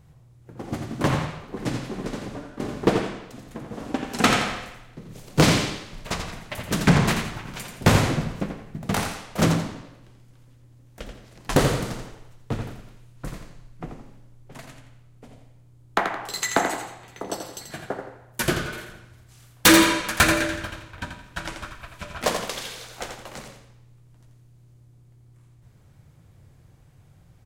room ransack 1
A recording made of the stage manager and director pretending to be nazi officers searching for valuables in an apartment on the set of a production of The Diary of Anne Frank.
Stomping, knocking things over, pushing things around. Opening and closing drawers, but not actually breaking anything.
(recently renamed)
ransack, silverware, violence, frank, clatter, anne, crash, stomp, plastic, tableware, glass, bowl